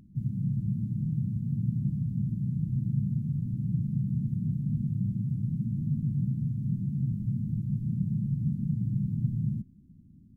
LAYERS 017 - MOTORCYCLE DOOM-01
LAYERS 017 - MOTORCYCLE DOOM is a multisample package, this time not containing every single sound of the keyboard, but only the C-keys and the highest one. I only added those sounds because there is very little variation between the sounds if I would upload every key. The process of creating this sound was quite complicated. I tool 3 self made motorcycle recordings (one of 60 seconds, one of 30 seconds and the final one of 26 seconds), spread them across every possible key within NI Kontakt 4 using Tone Machine 2 with a different speed settings: the 1 minute recording got a 50% speed setting, while the other 2 received a 25% setting. I mixed the 3 layers with equal volume and then added 3 convolution reverbs in sequence, each time with the original motorcycle recordings as convolution source. The result is a low frequency drone like sound which builds up slowly and fades away in a subtle slow way. I used this multisample as base for LAYERS 017 - MOTORCYCLE DOOM 2
drone, low-frequency, menacing, multisample